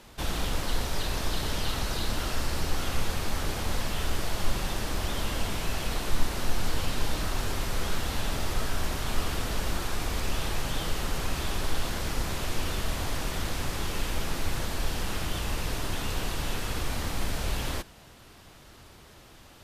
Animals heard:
American Crow, Ovenbird